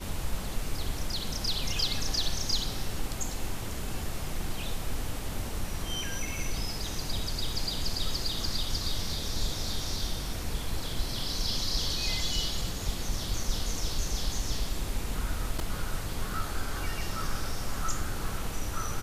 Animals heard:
American Crow, Black-and-white Warbler, Black-throated Blue Warbler, Black-throated Green Warbler, Ovenbird, Red-eyed Vireo, Wood Thrush